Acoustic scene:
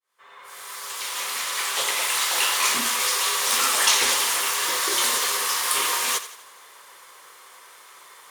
restroom